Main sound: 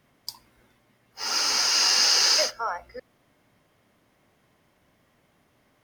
sniff